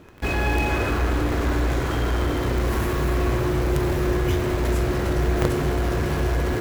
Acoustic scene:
subway